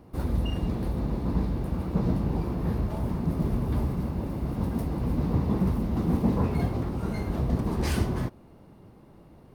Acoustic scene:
subway